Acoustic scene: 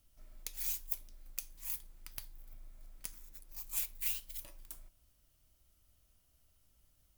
kitchen